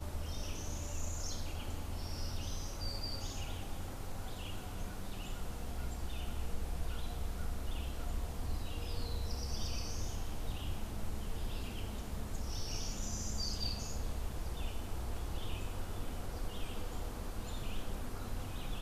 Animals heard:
Black-throated Blue Warbler, Black-throated Green Warbler, Northern Parula, Red-eyed Vireo